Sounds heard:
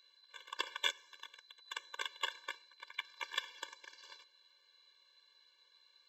wood